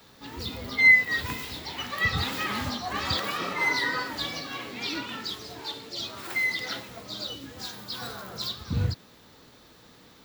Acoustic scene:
residential area